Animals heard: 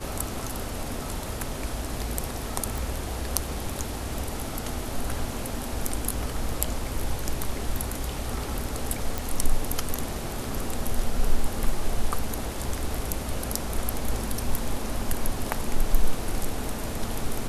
Canada Goose